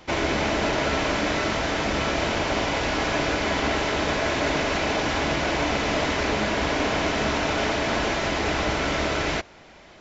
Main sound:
fan